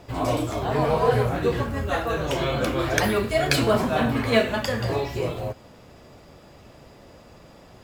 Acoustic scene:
crowded indoor